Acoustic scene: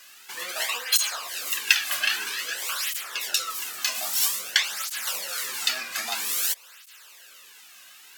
restaurant